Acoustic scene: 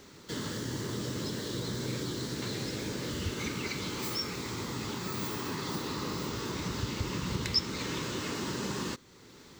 park